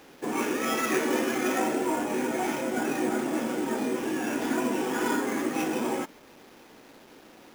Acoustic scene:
park